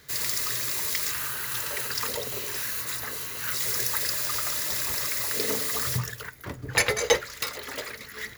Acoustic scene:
kitchen